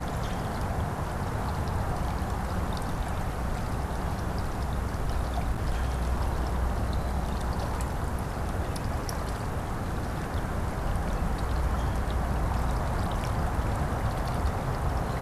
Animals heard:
Black-capped Chickadee